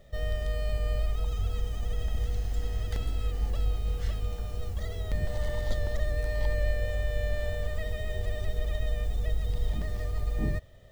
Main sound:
mosquito